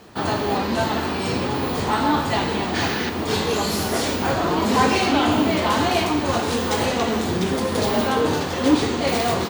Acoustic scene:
cafe